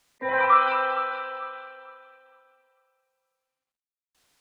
ui sound 5
large piano arpeggiation
application, chord, computer, harmonic, interface, menu, option, piano, ui, warning